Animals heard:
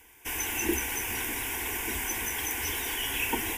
Bronze Sunbird